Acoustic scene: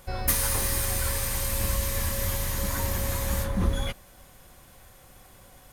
bus